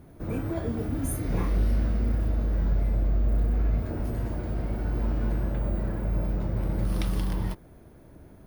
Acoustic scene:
bus